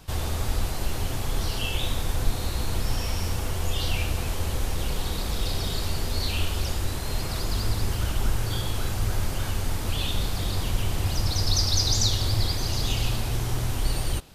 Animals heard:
Black-throated Blue Warbler, Chestnut-sided Warbler, Eastern Wood pewee, Golden-crowned Kinglet, Mourning Warbler, Red-eyed Vireo